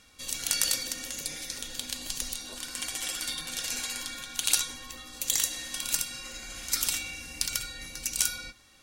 SonicPostcard HD Ben&Xan
Here is Ben & Xan's composition. It is also a almost a combination of an abstract piece of sound art and the a sonic postcard concept. I think they have used some of their mySounds in here which was not the idea, but regardless, it is a really interesting mix of sounds, some of which have had effects put on them and others which don't. Have a listen and see what you think. Can you identify the sounds?
Ben, humprhy-davy, UK